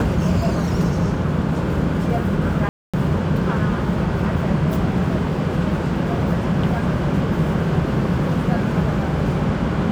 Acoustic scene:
subway